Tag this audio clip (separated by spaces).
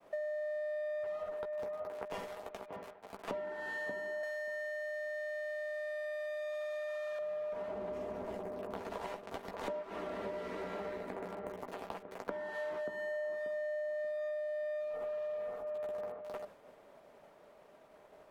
clank drop hit industrial metal-pipe ping resonance ringing scary steel-pipe